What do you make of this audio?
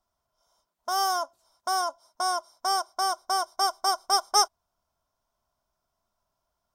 rubber chicken03
A toy rubber chicken
honking, honk, toy, screaming